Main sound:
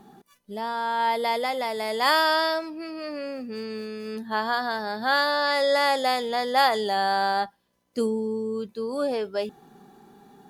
sigh